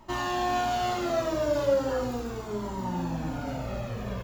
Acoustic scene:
cafe